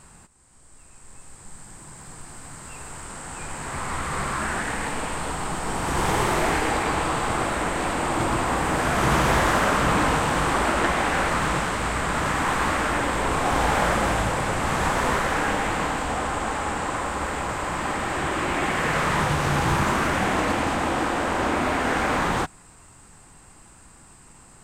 The sound of cars passing overhead heard from underneath a bridge.
Recorded using the Zoom H6 XY module.
busy, car, cars, city, field-recording, road, street, traffic, urban